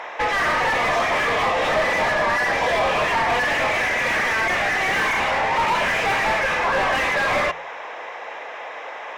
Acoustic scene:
crowded indoor